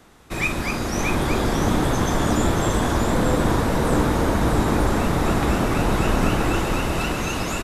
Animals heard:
Roadside Hawk, Steely-vented Hummingbird